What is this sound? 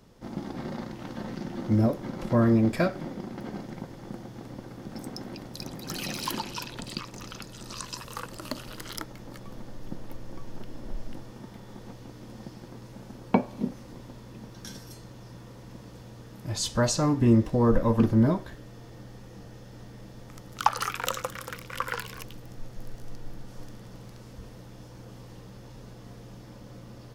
Pouring Milk & Espresso
This is a recording of pouring the steamed milk and espresso in a cup.
Sorry in advance for my voice, narrated each step of the process.
This recording has not been altered.
Signal Flow: Synco D2 > Zoom H6 (Zoom H6 providing Phantom Power)
espresso, pouring, cup, liquid